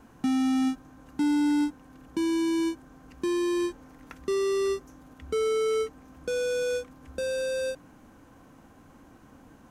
Square Scale
Classic 8 bit game sound sscu